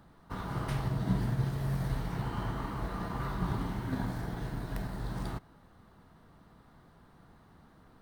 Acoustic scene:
elevator